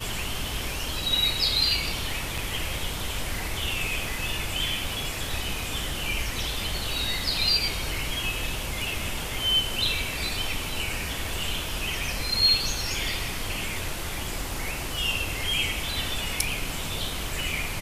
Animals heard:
American Robin, Hermit Thrush